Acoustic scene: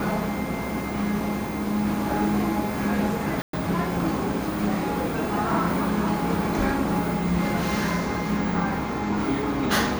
cafe